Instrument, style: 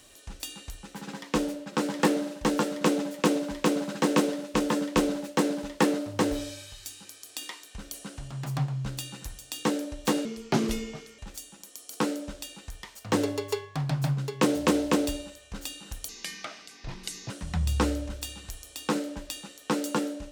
drum kit, latin